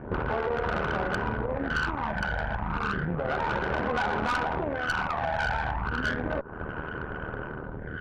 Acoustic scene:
restaurant